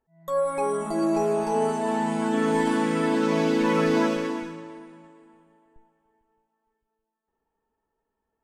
Intro-Logo Sound
An intro/logo sound effect. Recorded with Reaper, mastered with Sony Sound Forge Pro 10 and created using a mix of Native Instruments Absynth 5 and MAudio Venom synthesizers.